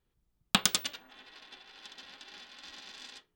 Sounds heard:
coin (dropping), domestic sounds and home sounds